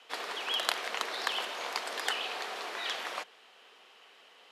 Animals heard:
Red-eyed Vireo, White-breasted Nuthatch